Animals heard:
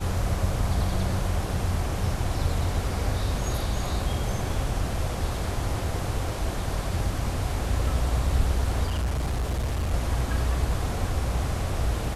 Northern Flicker, Song Sparrow